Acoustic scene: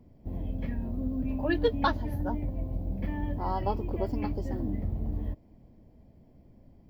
car